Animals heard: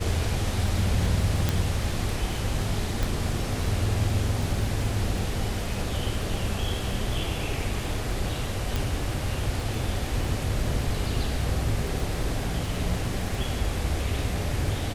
Red-eyed Vireo, Scarlet Tanager